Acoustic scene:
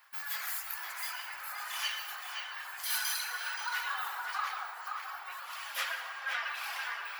cafe